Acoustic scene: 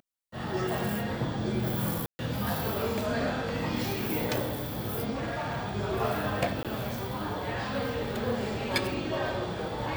cafe